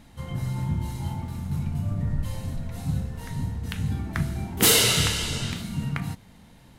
Prominent Cymbals and Xylophones
Cymbals and xylophones practicing.
percussive, cacophonous, percussion, college, music, practicing, cymbals, prominent-cymbals-and-xylophones, football, practice, ambience, band, band-practice, noisy, prominent, xylophones